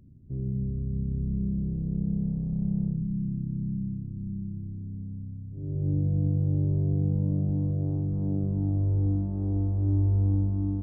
ibrkr01 drone
Part 3 of 5. 90-bpm low frequency drone.
This piece is meant to underscore 3 repetitions of the ibrkr01_arp loop sequence.
Created with Wollo drone VSTi inside SLStudio 11.04.
90-bpm, Ambient, Drone, Synth